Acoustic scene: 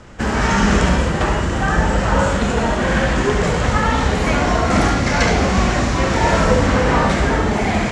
crowded indoor